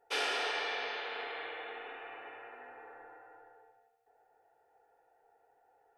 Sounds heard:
cymbal, percussion, musical instrument, music